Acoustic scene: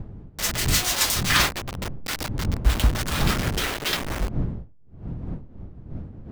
restroom